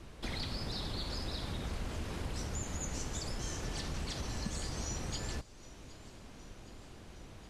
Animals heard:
Red-faced Crombec